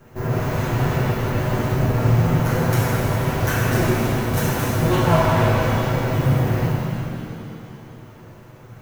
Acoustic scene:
crowded indoor